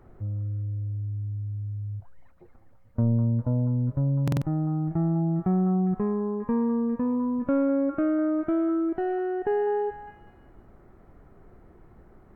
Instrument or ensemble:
electric guitar